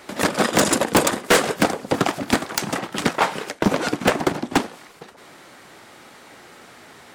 I'm shaking random stuff. Recorded with Edirol R-1 & Sennheiser ME66.